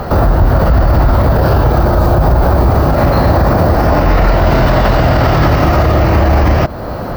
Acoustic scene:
residential area